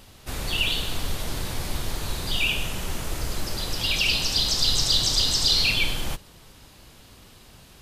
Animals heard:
Ovenbird, Red-eyed Vireo